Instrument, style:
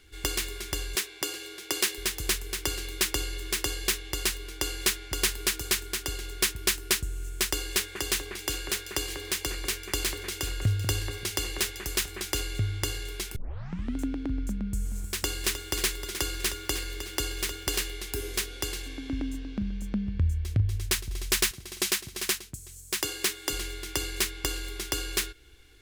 drum kit, afrocuban